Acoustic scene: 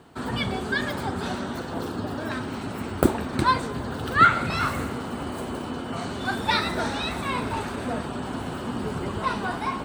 park